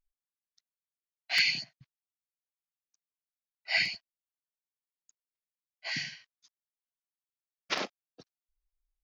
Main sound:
sigh